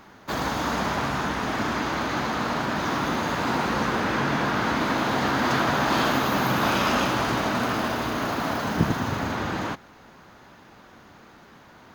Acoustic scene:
street